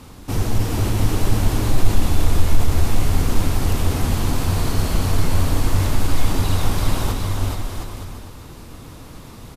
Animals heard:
Ovenbird